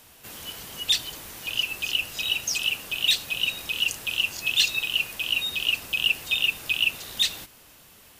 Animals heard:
Village Weaver, Yellow-breasted Apalis